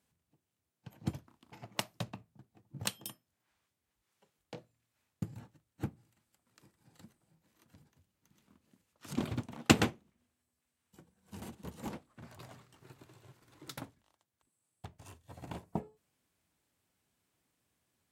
Recoreded with Zoom H6 XY Mic. Edited in Pro Tools.
Opening a toolbox with a crowbar.